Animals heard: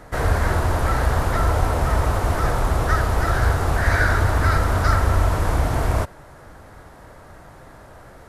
American Crow